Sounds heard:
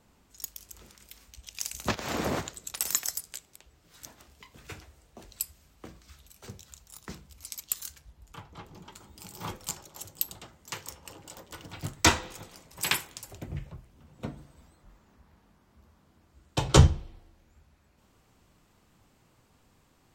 door open close, footsteps, keychain